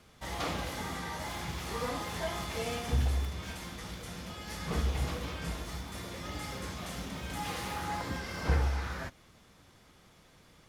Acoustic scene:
cafe